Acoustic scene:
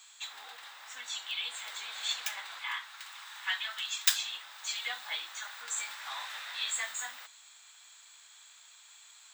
bus